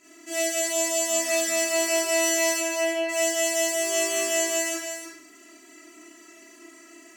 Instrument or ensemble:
harmonica-hohner-super